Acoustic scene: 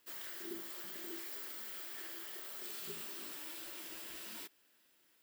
restroom